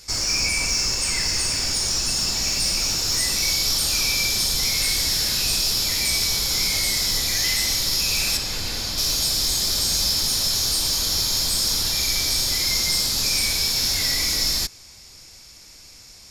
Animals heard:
Hauxwell's Thrush, Thrush-like Wren, unidentified bird